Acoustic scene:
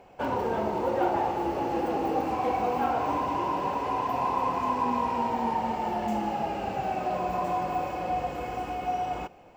subway station